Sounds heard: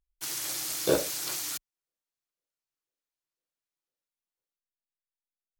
burping and eructation